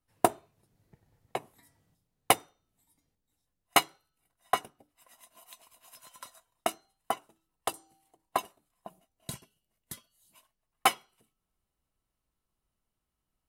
metal clanks
clang, clank, impact, metallic, ting